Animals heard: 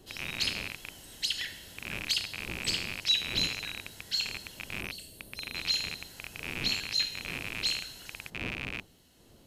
American Robin